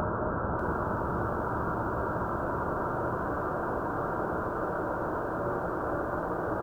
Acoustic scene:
kitchen